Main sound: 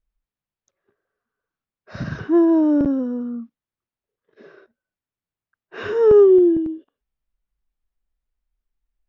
sigh